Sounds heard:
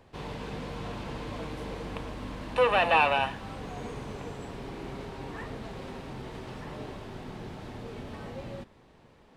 subway and metro and underground, rail transport, vehicle